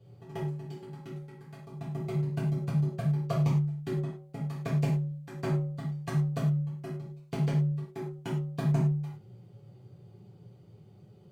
Ceramic Djembe Jamming Small Room
Improvising on an African drum. Should be OK to cut up, sample, loop. Placed the Zoom H2n recorder below it on the floor.